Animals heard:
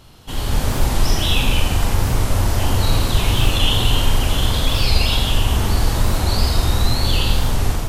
Eastern Wood pewee, Red-eyed Vireo, Scarlet Tanager